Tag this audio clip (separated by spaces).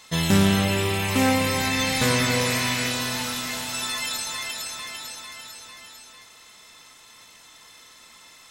70s logotone resonance sweep synth